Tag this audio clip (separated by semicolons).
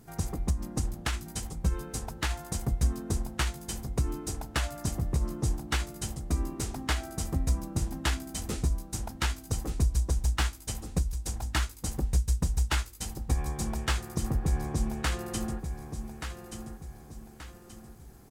synth; loop; electronic; electro; bass